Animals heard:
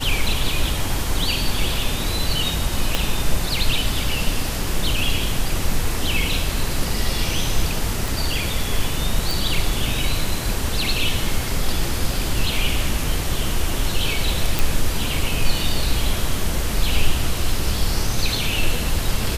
Black-throated Blue Warbler, Eastern Wood pewee, Pine Warbler, Red-eyed Vireo, Wood Thrush